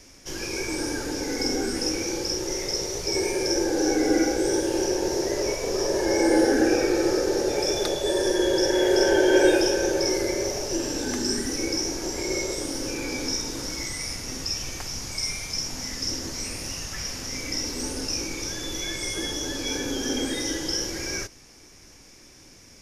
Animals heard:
Amazonian Grosbeak, Hauxwell's Thrush, Plain-winged Antshrike